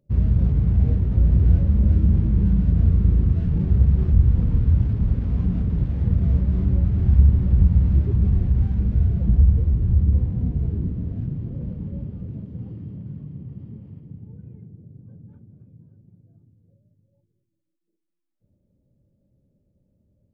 Space ambience: passenger, muffled talking, hushed, whisper, sad, atmospheric, screaming. Hard impact sounds, soft, dark tone. Recorded and mastered through audio software, no factory samples. Made as an experiment into sound design, here is the result. Recorded in Ireland.
Made by Michaelsoundfx. (MSFX)